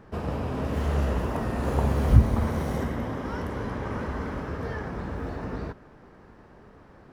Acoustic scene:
street